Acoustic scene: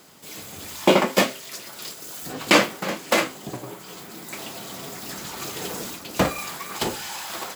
kitchen